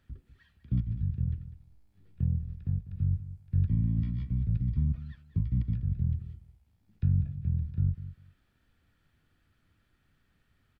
FunkBass GrooveLo0p Cm 1
Funk Bass Groove | Fender Jazz Bass
Drums, Bass, Bass-Samples, Ableton-Bass, Jazz-Bass, Synth-Loop, Funky-Bass-Loop, Logic-Loop, Fender-Jazz-Bass, Fender-PBass, Ableton-Loop, Funk-Bass, Groove, Bass-Groove, Soul, Loop-Bass, Fretless, Compressor, New-Bass, Funk, Bass-Recording, Bass-Loop, Beat, Synth-Bass, Bass-Sample, Hip-Hop